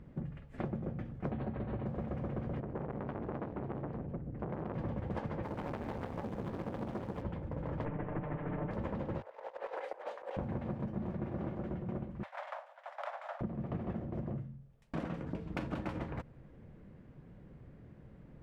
I'm shaking a closet and the stuff inside shakes along. Recorded with Edirol R-1 & Sennheiser ME66.